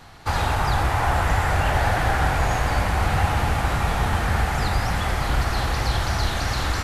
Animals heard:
Gray Catbird, Ovenbird